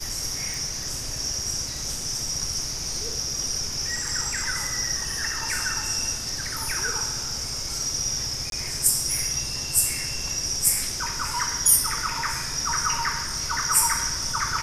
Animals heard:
Amazonian Motmot, Black-faced Antthrush, Gray Antbird, Thrush-like Wren